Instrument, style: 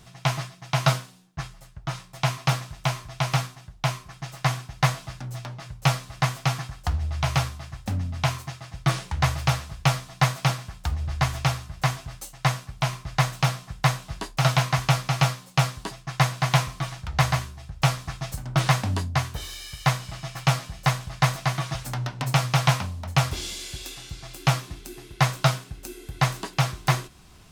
drum kit, latin